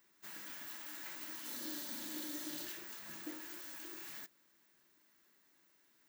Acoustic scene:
restroom